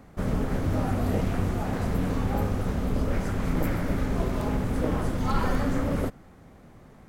Recording of a pedestrian zone. People talking (German, but incomprehensible). Recorded on an Edirol R-09 with built-in mics.
city, pedestrian, zone